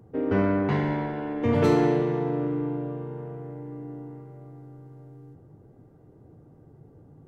An "official" sounding piano little riff. You can use it wherever you want!